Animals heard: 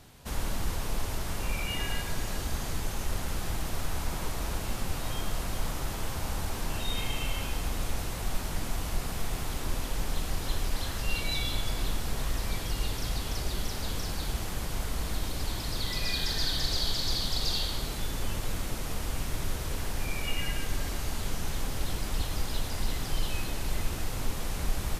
Ovenbird, Wood Thrush